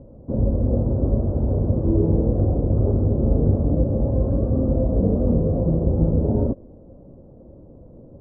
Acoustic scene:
residential area